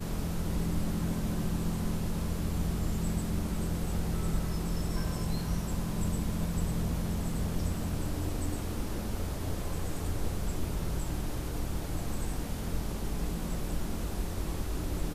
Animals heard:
Black-throated Green Warbler, Golden-crowned Kinglet